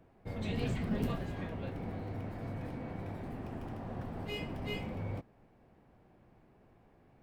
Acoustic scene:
bus